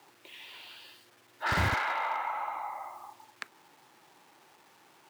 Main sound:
sigh